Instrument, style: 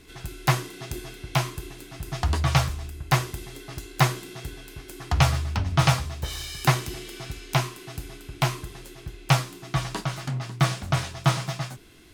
drum kit, rock